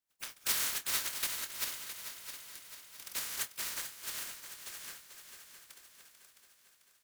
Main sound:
cough